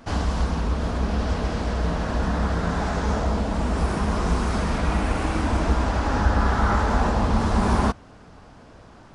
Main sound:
bus